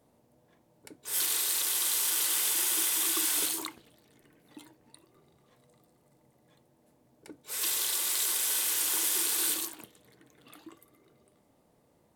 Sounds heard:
water tap and faucet, domestic sounds and home sounds